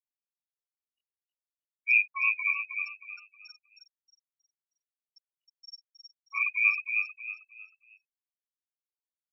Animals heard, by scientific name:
Boana albomarginata, Phyllomedusa distincta